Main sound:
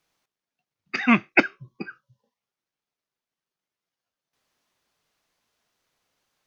cough